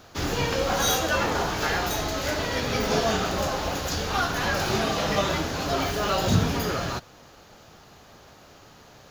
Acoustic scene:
crowded indoor